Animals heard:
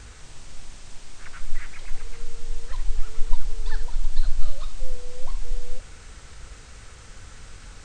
Band-rumped Storm-Petrel, Hawaiian Petrel